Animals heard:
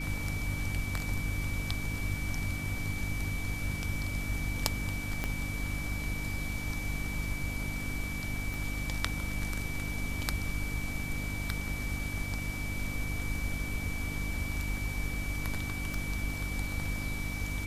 Black-throated Blue Warbler